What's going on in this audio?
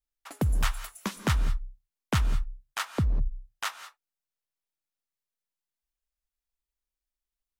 A sound for dance
downtempo, filter, chillout, dj, club, producer, hip, downbeat, hardcore, slow, hip-hop, phat, hiphop, drum, drum-loop